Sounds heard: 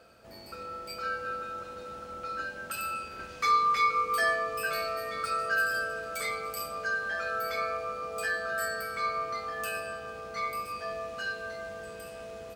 wind chime, chime, bell